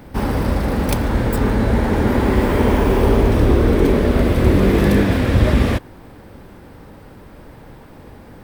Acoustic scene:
street